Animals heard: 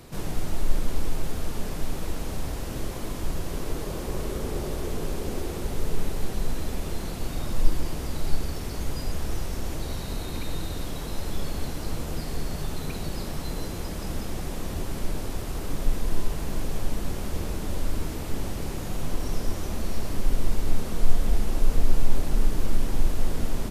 Brown Creeper, Winter Wren